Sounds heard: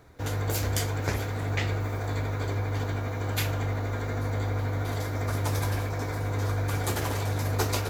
footsteps, keyboard typing, microwave